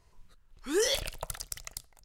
Spew Two
The old classic vegetable soup tipped into a plastic toy army helmet. Simple as that.
chuck, gag, huey, nausea, sick, up, Vomit